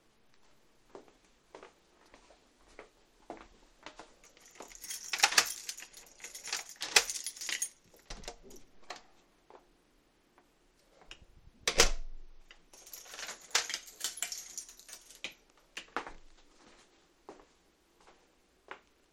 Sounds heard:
door open close, footsteps, keychain